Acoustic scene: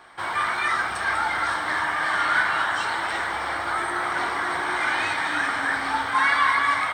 residential area